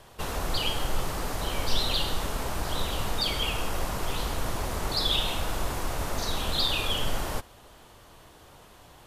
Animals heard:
Red-eyed Vireo